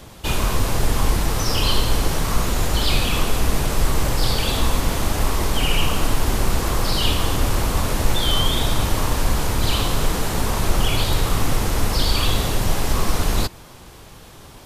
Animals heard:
Eastern Chipmunk, Eastern Wood pewee, Red-eyed Vireo